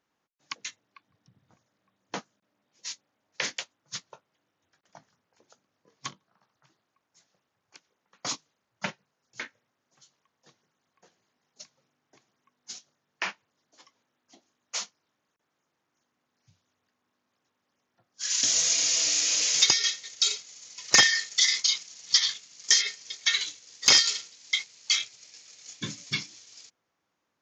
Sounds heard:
cutlery dishes, footsteps, running water